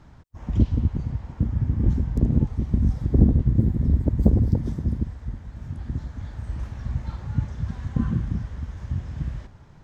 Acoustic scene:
residential area